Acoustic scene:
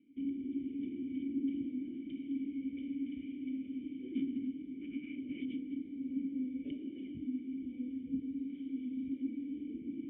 subway station